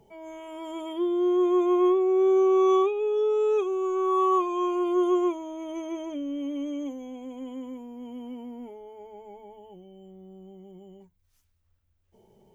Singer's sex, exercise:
male, scales